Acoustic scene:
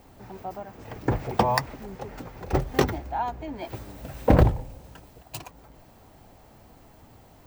car